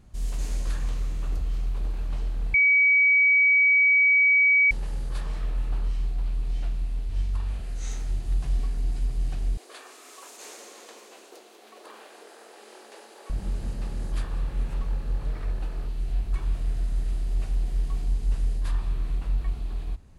Inside the machine 1
A complex ambiance to illustrate the inside of a steampunk ship.
Factory, Mechanical, Steampunk